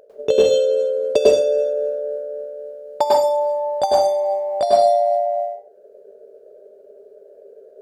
Yamaha PSS-370 - Sounds Row 4 - 14
Recordings of a Yamaha PSS-370 keyboard with built-in FM-synthesizer
FM-synthesizer, Keyboard, PSS-370, Yamaha